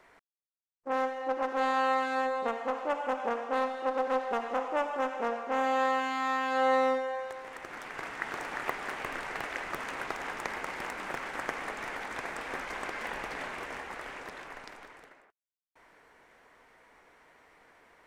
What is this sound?
20100128.fanfare.and.applause
This sample mix was made as an accompaniment for a sculpture entitled 'The Artist', by Curro Gonzalez, exhibited at Centro Andaluz de Arte Contemporaneo (Seville, Spain)
fanfare, mix, trumpet, welcoming